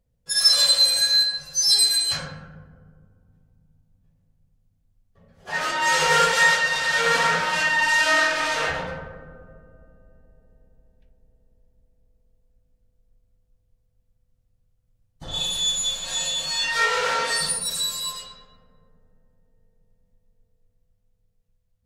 scratching metal 02
An empty, resonant metal box, treated by various objects.
dungeon, industry, horror-fx